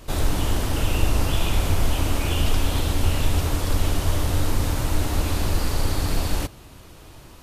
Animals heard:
Dark-eyed Junco, Scarlet Tanager